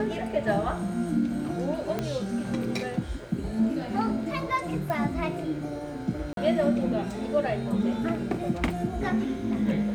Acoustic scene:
crowded indoor